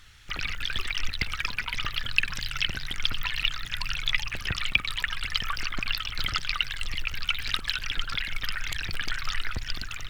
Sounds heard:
liquid